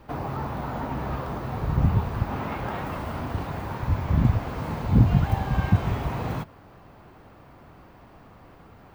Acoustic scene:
residential area